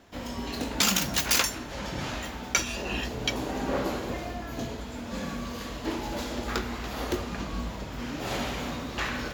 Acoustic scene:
restaurant